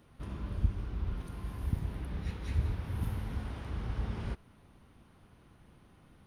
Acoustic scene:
street